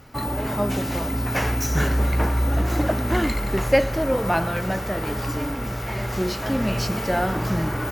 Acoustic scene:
cafe